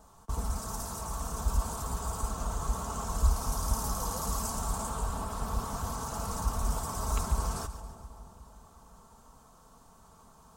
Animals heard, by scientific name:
Chorthippus biguttulus